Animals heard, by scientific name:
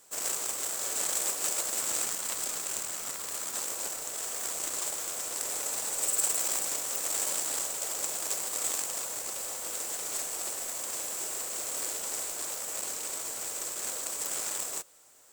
Pholidoptera griseoaptera